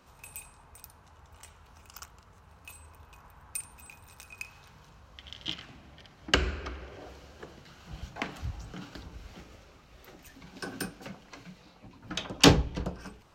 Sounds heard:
door open close, footsteps, keychain